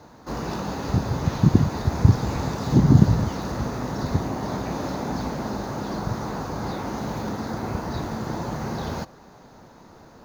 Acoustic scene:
park